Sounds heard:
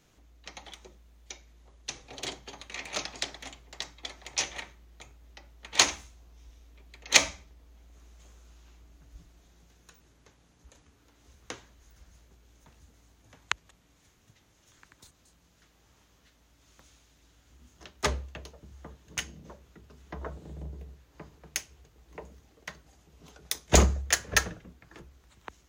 door open close, footsteps, keychain